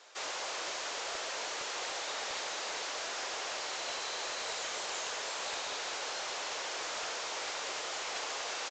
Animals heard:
Black-and-white Warbler, Winter Wren